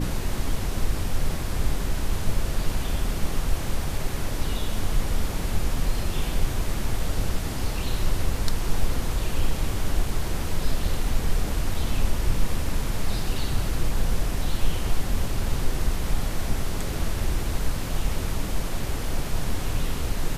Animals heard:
Red-eyed Vireo